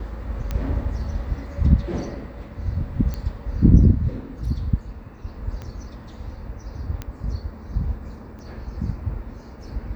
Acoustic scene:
residential area